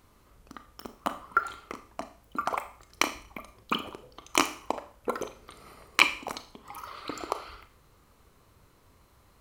slurpy sounds
floop, gush, slurp, water